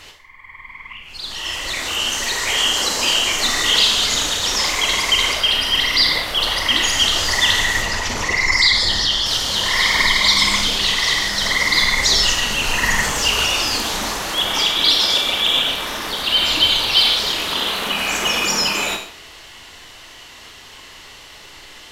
Ambient Forest Soundscape
I just borrowed some sounds from here so I thought I'd put them back in a more convenient form. Check it, it's a forest. A solid 5/10. Bye.
mix, outside, swamp